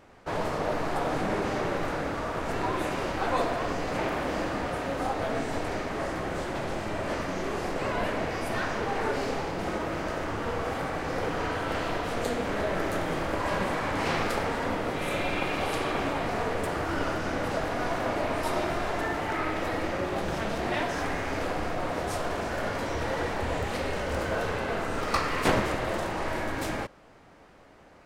Shopping mall in recorded, in MS stereo, same recording dif mics